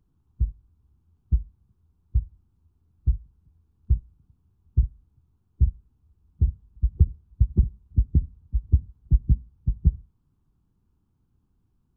This is the sound of a heart beating. The heart beats slow at the beginning but speeds up at the end of this audio track. This sound was created by the use of a towel and it was edited in Reaper.